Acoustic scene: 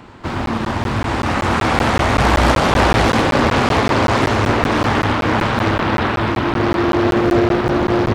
residential area